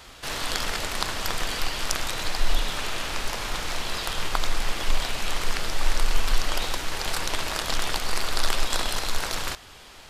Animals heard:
Red-eyed Vireo